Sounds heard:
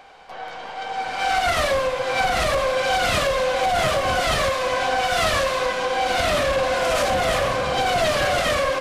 race car and auto racing, accelerating and revving and vroom, engine, mechanisms, car, motor vehicle (road), vehicle